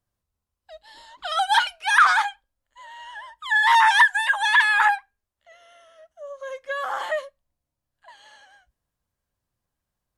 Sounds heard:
human voice